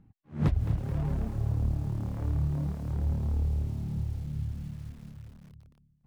Big cinematic hit as requested by user werty12435.
Big, Huge, Effect, Hit, Dark, Impact, Sfx, Synth, Scifi, Cinematic